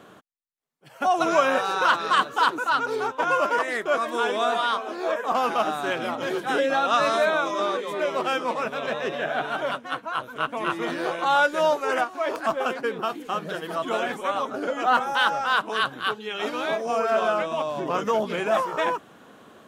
WALLA loud group cries of approval and joy
Group cries of approval and happiness. (unused material from a studio French dubbing session)